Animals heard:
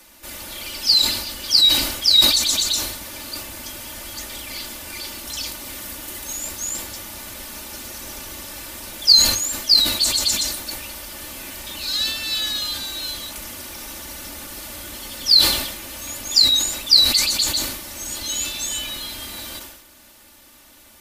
Rattling Cisticola, Red-cheeked Cordonbleu